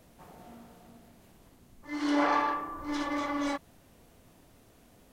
Ship sinking down a plughole
A sound montage of a gate, my bath, and an ambient ocean recording.
sea, ship